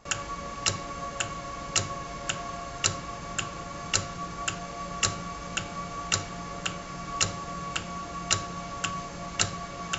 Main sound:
valve